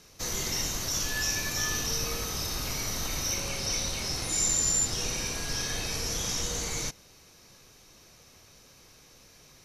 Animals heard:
Black-billed Thrush, Great Antshrike, Little Tinamou, Undulated Tinamou, White-winged Becard